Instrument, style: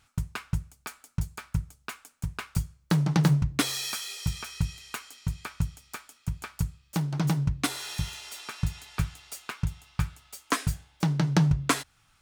drum kit, latin